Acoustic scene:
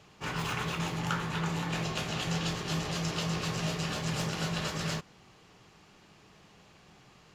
restroom